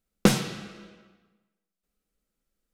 HAIR ROCK SNARE 001
Processed real snare drums from various sources. This snare sample has lots of processing and partials to create a huge sound reminiscent of eighties "hair rock" records.
drum, real, sample, snare